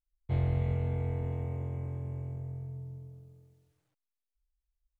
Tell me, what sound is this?
Trailer end 1
trailer-music, epic-music, free-trailer-music, game-music, trailer-end, film, film-music